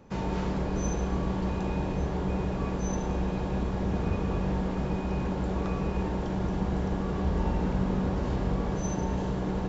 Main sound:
pump